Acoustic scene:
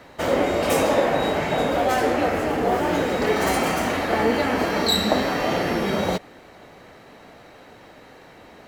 subway station